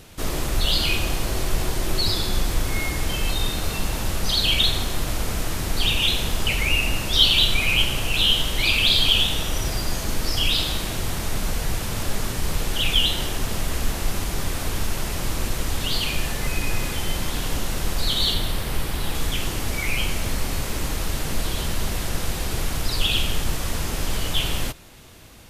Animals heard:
Black-throated Green Warbler, Hermit Thrush, Red-eyed Vireo, Scarlet Tanager